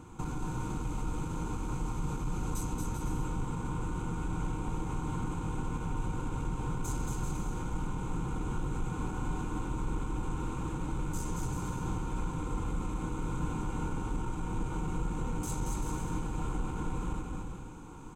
Sawmill Ambience 2
Field recording outside a sawmill building.